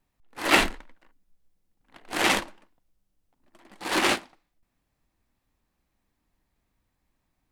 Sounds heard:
rattle